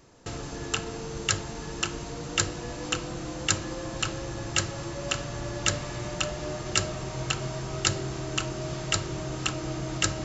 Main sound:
valve